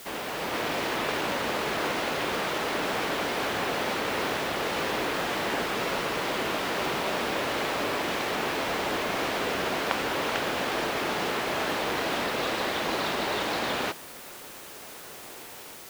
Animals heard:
Ovenbird